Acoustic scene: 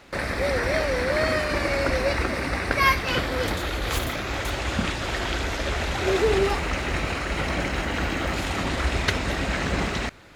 park